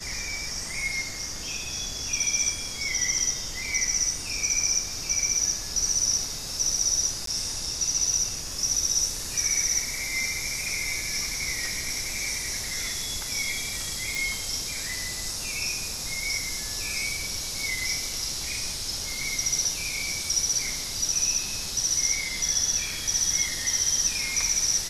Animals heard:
Amazonian Grosbeak, Black-faced Antthrush, Cinereous Tinamou, Cinnamon-throated Woodcreeper, Grayish Mourner, Scale-breasted Woodpecker, Spix's Guan, White-necked Thrush